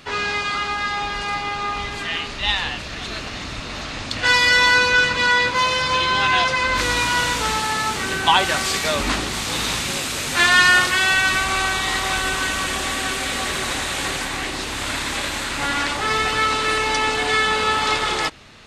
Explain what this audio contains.
washington steettrumpet
A street musician plays the trumpet on the corner of 4th St and Jefferson Drive recorded with DS-40 and edited in Wavosaur.
washington-dc, field-recording, travel, road-trip, summer, vacation